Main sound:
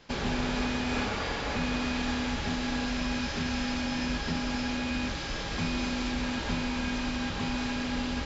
slide rail